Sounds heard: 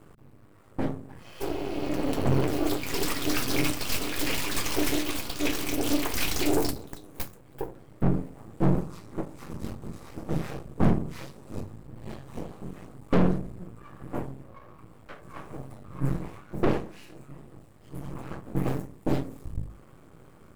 footsteps, running water